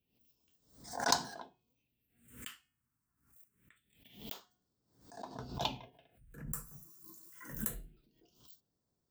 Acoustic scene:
restroom